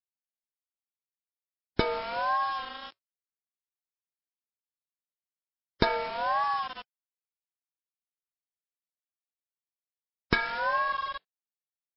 a series of wok hits, lowered into water. Gives an acoustic sounding dizziness and frequency shift. Could be good for comic style animation or theatre
comedy, dizzy, frequency-shift